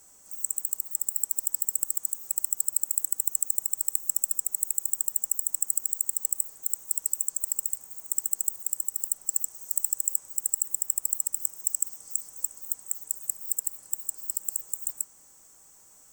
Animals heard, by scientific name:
Decticus albifrons